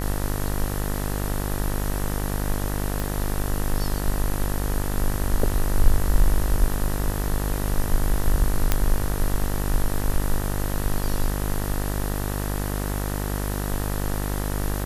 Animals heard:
Hawaii Amakihi